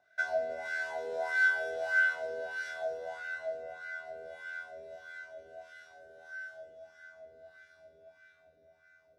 Recording of a single plucked string in E of the tamboura (indian instrument)